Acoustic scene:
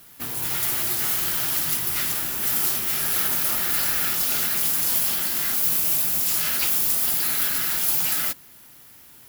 restroom